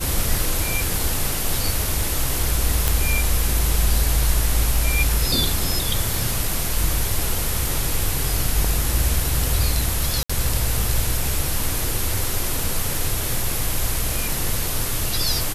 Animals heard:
Hawaii Amakihi